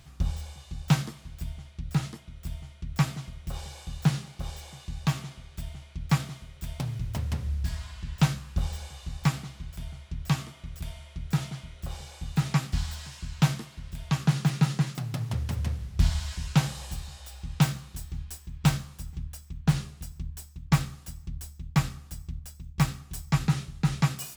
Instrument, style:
drum kit, rock